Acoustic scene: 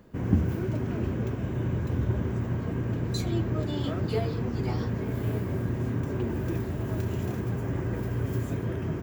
subway